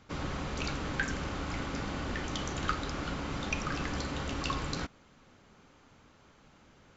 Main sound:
pump